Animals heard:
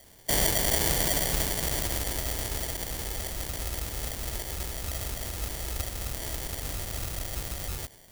Eastern Towhee